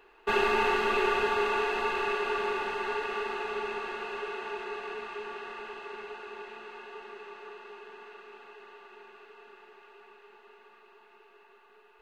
Made using tweaked samples and UVI Falcon.
All notes are hit in C, Different octaves.